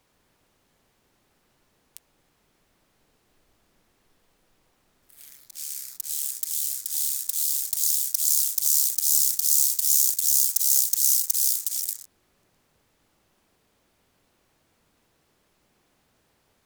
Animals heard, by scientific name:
Chorthippus mollis